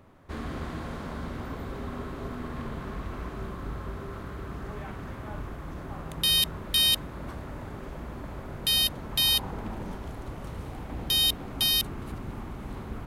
zebra crossing 120711
12.07.2011: about 23.30. the zebra crossing on Niepodleglosci Av. (Poznan in Poland). in front of Economic University. The sound of beeping traffic lights.
beeping, cars, field-recording, noise, poland, poznan, signal, traffic, zebra-crossing